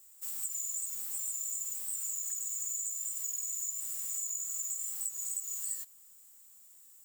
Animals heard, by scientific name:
Helicocercus triguttatus